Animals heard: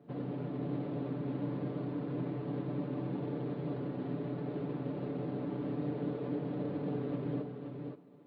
Magnolia Warbler